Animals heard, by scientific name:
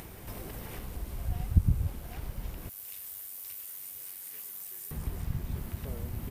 Roeseliana roeselii